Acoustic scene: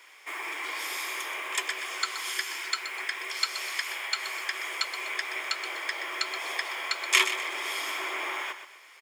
car